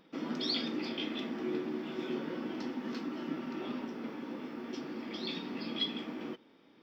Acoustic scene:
park